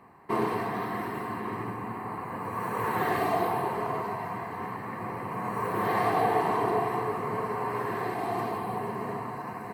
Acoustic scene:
street